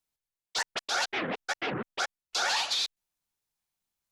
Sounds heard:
scratching (performance technique), musical instrument, music